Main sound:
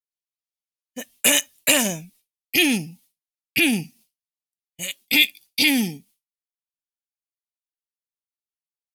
throat clearing